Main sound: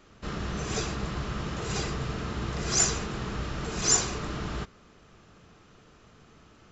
slide rail